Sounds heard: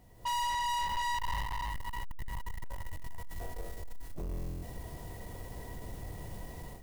piano, keyboard (musical), musical instrument, music